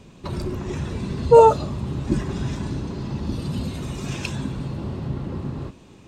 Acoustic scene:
car